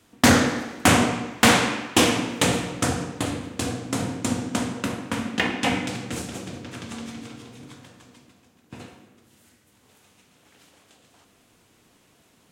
large fitball bouncing along hallway. Audiotechnica BP4025 into Sound Devices Mixpre-3.